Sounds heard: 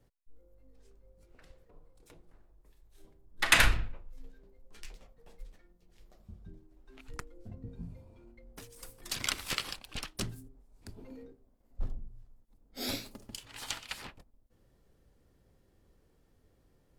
door open close, footsteps, phone ringing